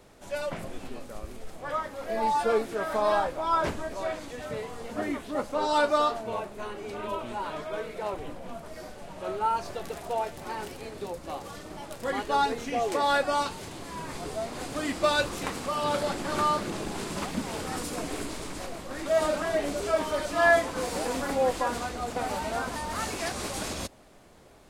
Flower Market Columbia Road
An ambient recording of Columbia Road Flower Market in London made on May 8th 2016 using a Tascam DR 40.
cockney, ambience